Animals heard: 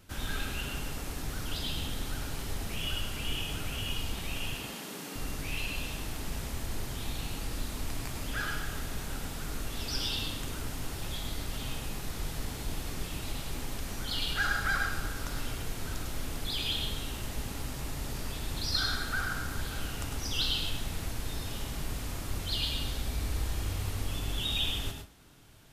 American Crow, Great Crested Flycatcher, Hermit Thrush, Red-eyed Vireo